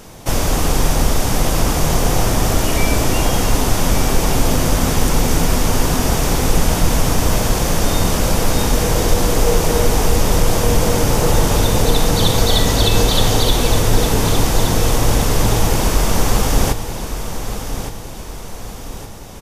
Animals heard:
Hermit Thrush, Ovenbird